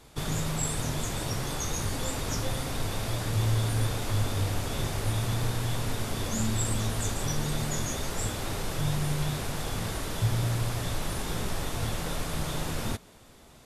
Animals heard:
Chestnut-capped Brushfinch